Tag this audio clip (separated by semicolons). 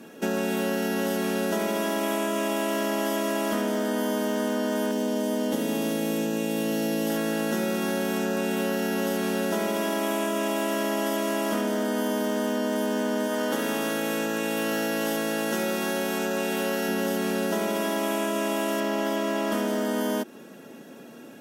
120; 120bpm; bpm; kazoo; loop; synth; synthetyzer